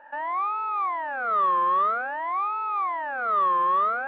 typical up 'n down